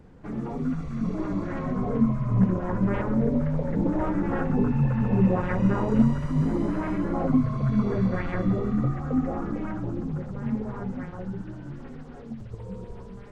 ship engine 1
spaceship/ufo engine sound created using tones generated and modified in Audacity
alien, aliens, engine, science, sci-fi, scifi, ship, space, spaceship, ufo